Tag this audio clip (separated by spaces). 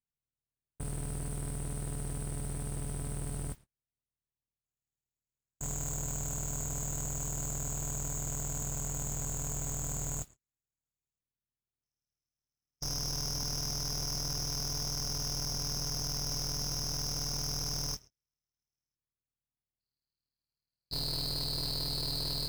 Synthesizer Kulturfabrik